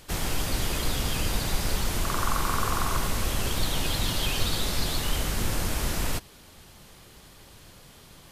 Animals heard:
Dark-eyed Junco, Northern Flicker, Ovenbird, Purple Finch